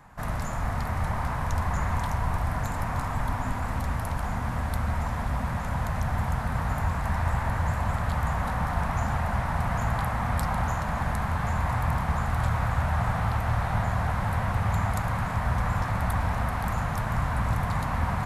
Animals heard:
Northern Cardinal